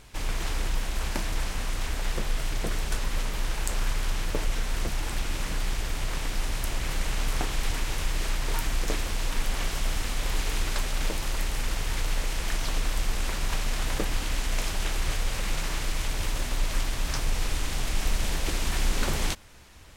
Rain-OC818
Recording of a light rain in a garden, with Nagra EMP preamp, Nagra VI recorder and Austrian Audio OC818 microphones in ORTF